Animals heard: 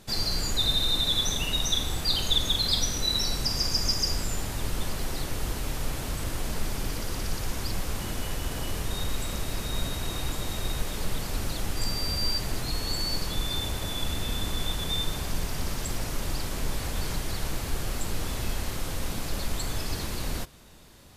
Blue Jay, Magnolia Warbler, Northern Parula, White-throated Sparrow, Winter Wren